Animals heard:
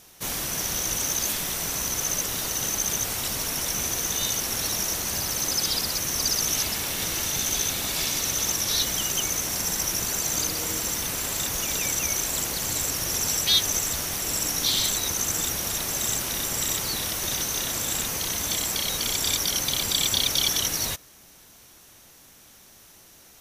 African Jacana, Egyptian Goose